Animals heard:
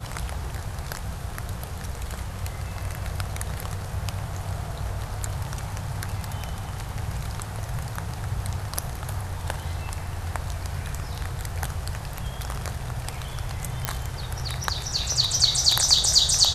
Ovenbird